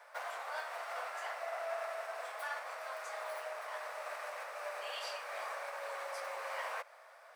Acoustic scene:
subway